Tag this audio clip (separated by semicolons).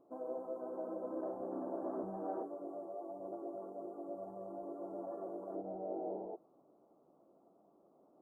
choir; tape; chop; reel-to-reel